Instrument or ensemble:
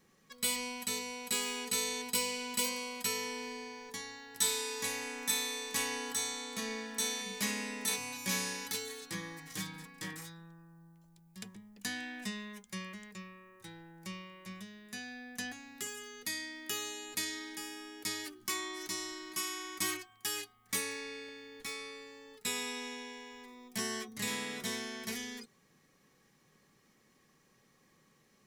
acoustic guitar